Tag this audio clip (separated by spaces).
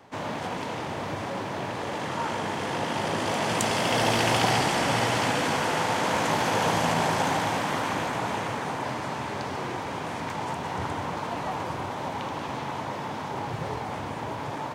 czech europe july prague square